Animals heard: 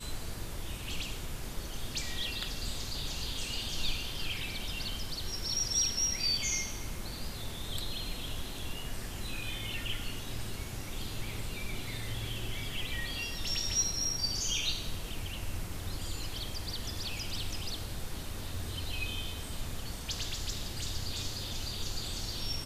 Black-throated Green Warbler, Eastern Wood pewee, Ovenbird, Red-eyed Vireo, Veery, Wood Thrush